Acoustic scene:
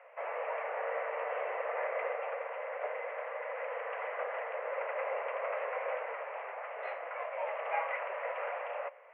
bus